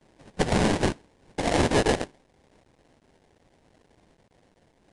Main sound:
throat clearing